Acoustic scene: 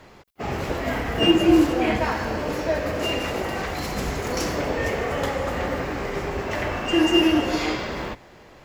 subway station